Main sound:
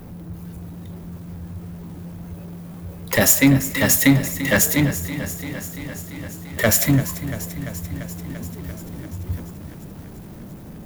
cough